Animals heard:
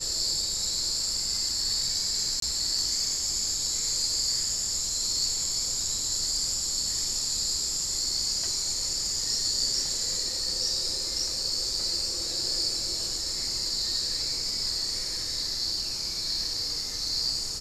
Black-faced Antthrush, Cinnamon-throated Woodcreeper, Hauxwell's Thrush, unidentified bird